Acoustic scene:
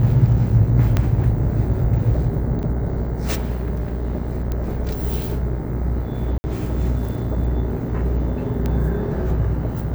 car